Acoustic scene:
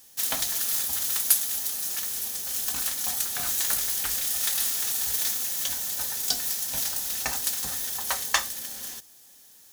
kitchen